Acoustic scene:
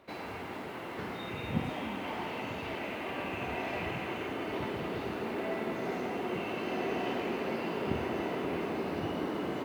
subway station